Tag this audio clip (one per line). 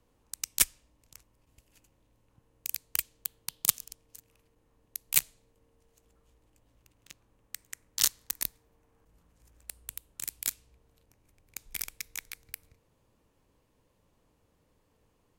breaking
tree
branch